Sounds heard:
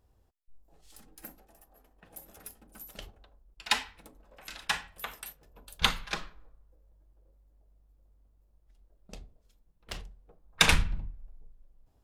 door open close, footsteps, keychain